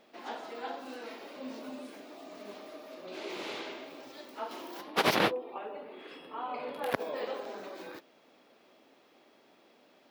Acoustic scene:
crowded indoor